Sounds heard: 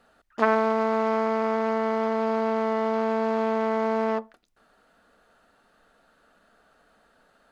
trumpet, brass instrument, musical instrument, music